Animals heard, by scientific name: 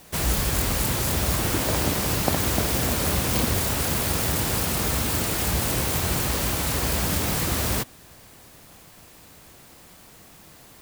Chorthippus apricarius